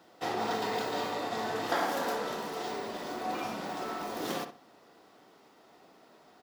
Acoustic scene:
cafe